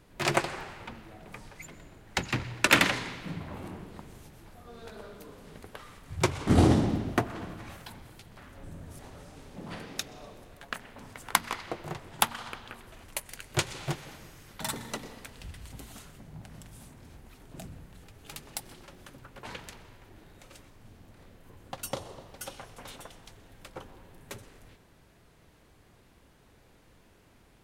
People and machinery working - Rome
Recording made during the dismantling of the facilities and stage sets assembled in the Auditorium Conciliazione, immediately after an event just finished; sounds produced by people working, voices of the workers, drones of machinery, every sound is colored by the special acoustics and reverberation of this concert hall.
Recorded with a Zoom H4n.
Registrazione effettuata durante il disallestimento degli impianti e delle scenografie montate nella sala dell'Auditorium di via della Conciliazione, subito dopo un evento appena concluso; i suoni dei lavori, le voci degli operai, i ronzii delle macchine, ogni suono è colorato dall'acustica particolare e dal riverbero di questa sala da concerti.
Registrato con uno Zoom H4n.
concert-hall, constructing, construction, drilling, field-recording, reverb, work, workers